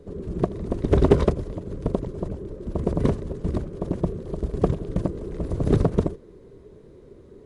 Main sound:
bicycle